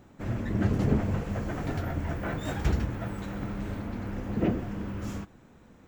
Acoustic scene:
bus